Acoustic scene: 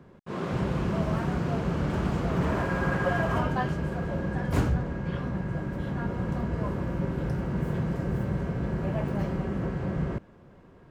subway